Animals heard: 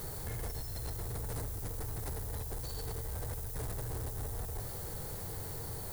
American Robin, Wood Thrush